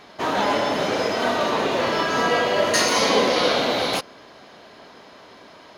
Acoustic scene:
subway station